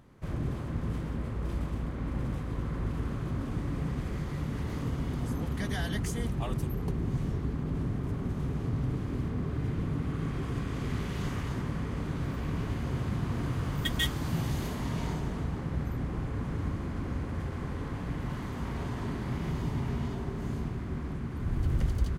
I recorded this sound with the Zoom H2N inside the car while driving on a highway.
The mode is Mid-Side. Raw Footage.